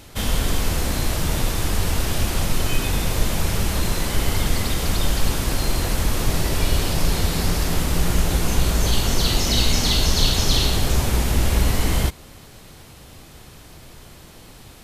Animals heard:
Black-capped Chickadee, Ovenbird, Pine Warbler, Red-breasted Nuthatch